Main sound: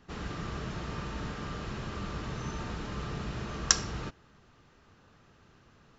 valve